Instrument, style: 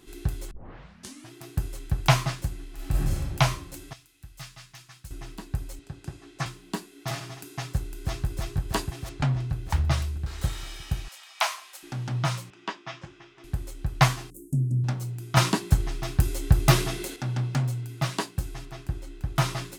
drum kit, rock